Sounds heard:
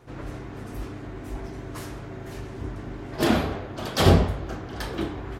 footsteps, microwave, window open close